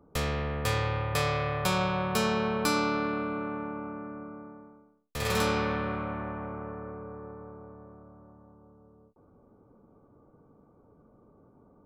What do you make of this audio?
Open drop of bluegrass tuning for guitar (synthesized)
I had read that some bluegrass musicians tune their guitar strings to DADF#AD because it makes playing that style of music easier. But what does it sound like? This is the sound of each string being plucked and then an "open drop" strum, with no frets held down. It was synthesized using the program 'sox'.
If you have a UNIX machine (GNU/Linux, Apple MacOS) with sox installed, you can recreate the sound by running these commands:
delay 0 .5 1 1.5 2 2.5 remix - fade h 0 5 1 norm -1
delay 0 .05 .1 .15 .2 .25 remix - fade h 0 4 .1 norm -1
pluck, guitar, acoustic, sox, synthesized, strummed